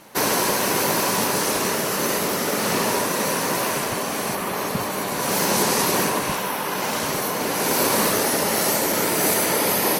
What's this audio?
Full work cycle of a torch being lit and used to cut through a steel sheet.